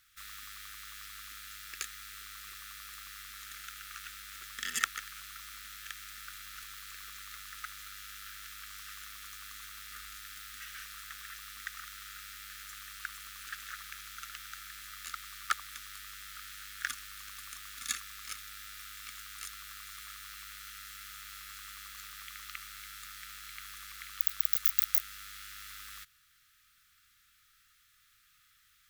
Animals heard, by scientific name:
Poecilimon deplanatus